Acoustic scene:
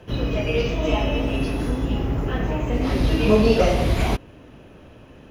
subway station